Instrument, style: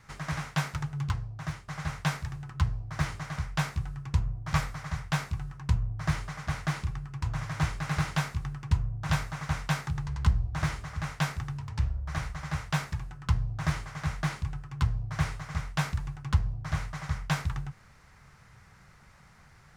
drum kit, latin